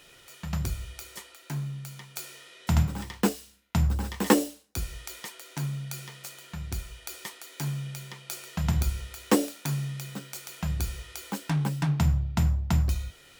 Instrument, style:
drum kit, latin